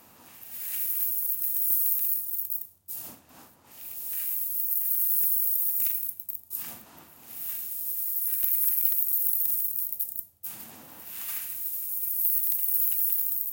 Coffee Beans
Series of coffee sound effects. Pouring beans, going through the beans with the hand, etc.
cafe, beans